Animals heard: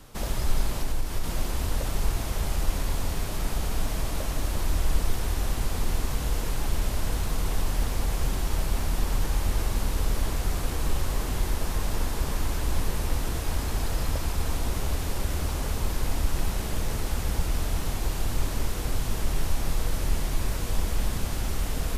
Yellow-rumped Warbler